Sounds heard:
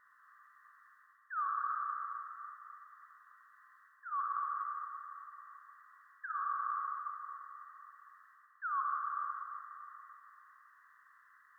animal